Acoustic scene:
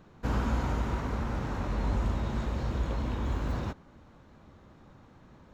street